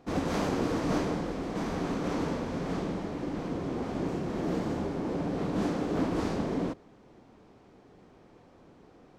Int subway train
Subway train travels from station to station, the atmosphere inside the car. Metro in Kiev, Ukraine.